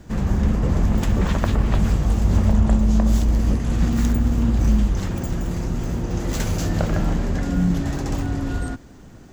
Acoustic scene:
bus